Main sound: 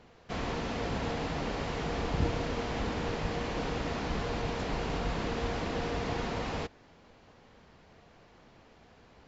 fan